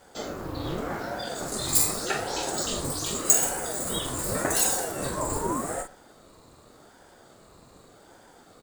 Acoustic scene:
park